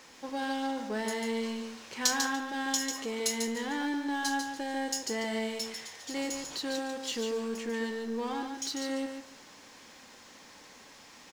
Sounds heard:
singing, human voice